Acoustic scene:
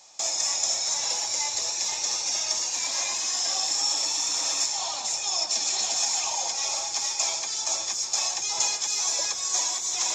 car